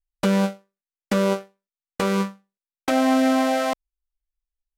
Arcade Countdown
Synthesized countdown for games.
136bpm, cart, countdown, game, synth